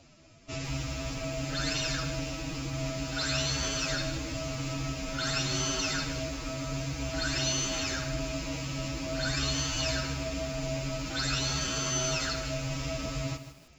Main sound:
slide rail